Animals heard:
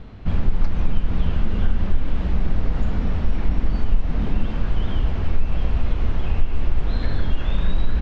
Eastern Wood pewee, Scarlet Tanager